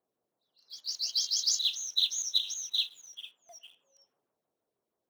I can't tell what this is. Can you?
A stereo field recording of a Willow Warbler quite close (Phylloscopus trochilus) and a Wood Warbler (Phylloscopus sibilatrix) further away. Rode NT4 in Rode Blimp > FEL battery pre-amp > Zoom H2 line in.